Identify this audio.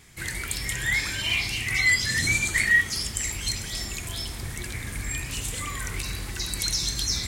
Small Creek & Birds
A small creek and lots of birds in the surroundings.
Recorded with a Marantz and two DPA 4061s on the ground with two metres between them.
river, summer, forest, liquid, water, background-sound, ambient, relaxing, ambience, flow, stream, nature, trickle, wild, creek, atmos, soundscape